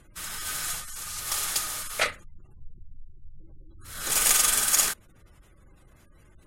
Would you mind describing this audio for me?
Window Blinds
blinds, curtain, window